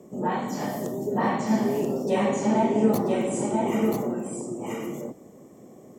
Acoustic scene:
subway station